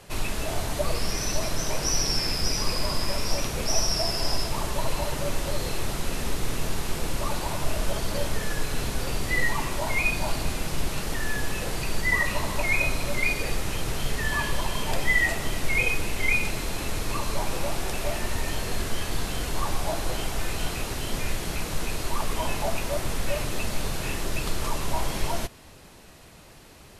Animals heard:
Tropical Kingbird, Yellow-backed Oriole